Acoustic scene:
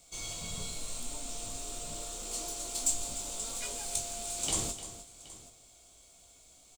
subway